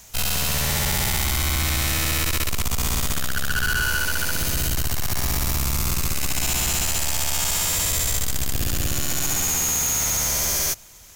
A electric shok. Made with audacity.
7-8 effects.